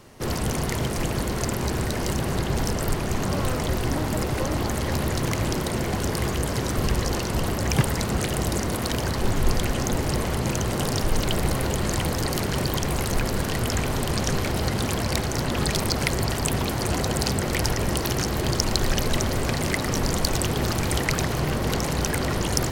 02 font home mort
close recording of water flowing in a small river.
fountain, water